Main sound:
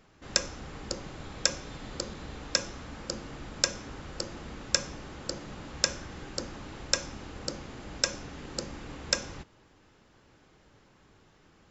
valve